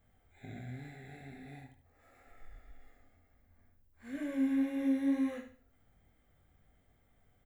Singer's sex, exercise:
male, long tones